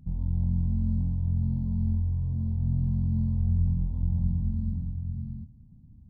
This is simple bass drone pad. It is dark and deep, very good for horror creations.
It will be nice if you will comment here to show what you have created with it.
I created this one on my custom build synth setup and used in one of my tracks (alias Arkham Radio).
scary, sinister, fear, Drone, halloween, horror, evil, bass, Ambient, creepy